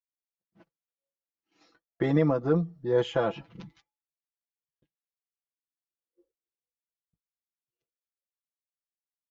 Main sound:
cough